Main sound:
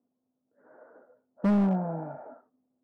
sigh